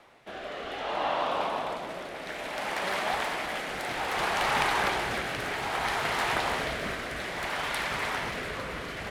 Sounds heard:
cheering, human group actions